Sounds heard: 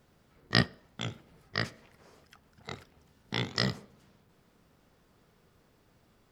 livestock and farm animals and working animals, animal